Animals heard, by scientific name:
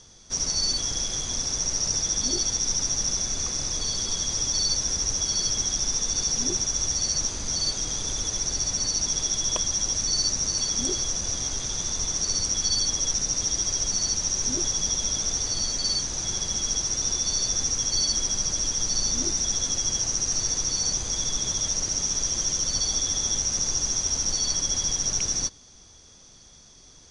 Leptodactylus latrans